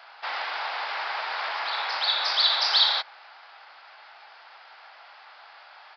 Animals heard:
Ovenbird